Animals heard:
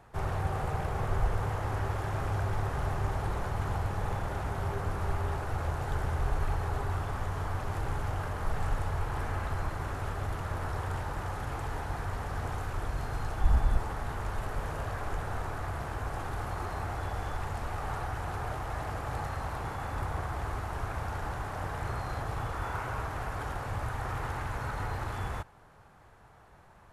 Black-capped Chickadee